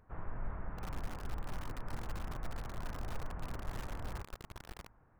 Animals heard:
Blackburnian Warbler, Louisiana Waterthrush, Ovenbird, Red-eyed Vireo